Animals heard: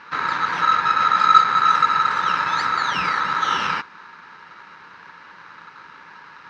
House Wren, Rufous-collared Sparrow